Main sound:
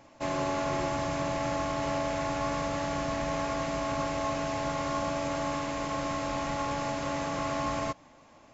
fan